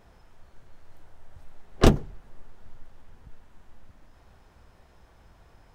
closing car door
close the door of a car, recorded from outside of the vehicle